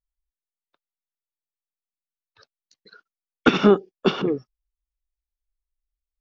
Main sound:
cough